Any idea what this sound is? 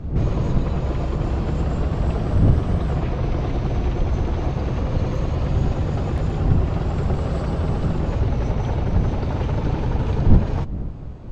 engine4 loop
Engine and mechanical sounds of a tank made into a loop.